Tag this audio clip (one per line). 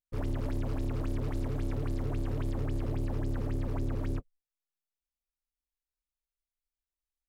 loop
effect
dubstep
110
dub-step
club
noise
sub
porn-core
wub
dub
beat